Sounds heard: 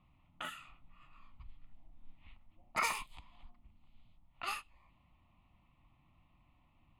human voice